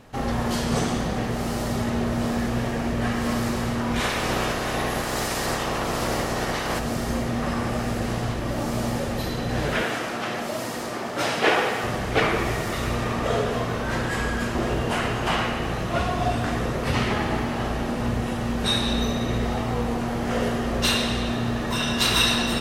Gym sounds, sound of getting swole. Recorded with a Sony IC Recorder and processed in FL Studio's Edison sound editor.